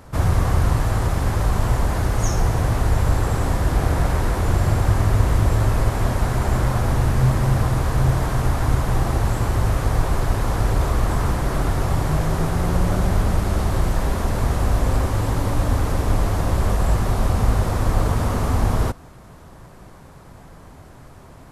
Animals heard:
Eastern Kingbird